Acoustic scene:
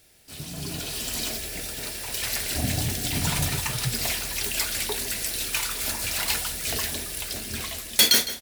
kitchen